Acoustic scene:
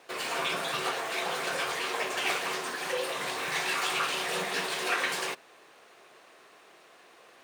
restroom